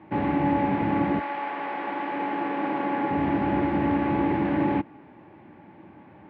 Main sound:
fan